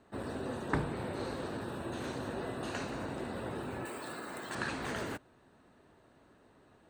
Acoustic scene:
park